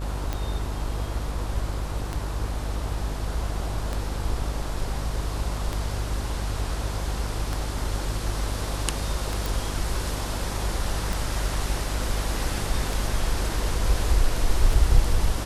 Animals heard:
Black-capped Chickadee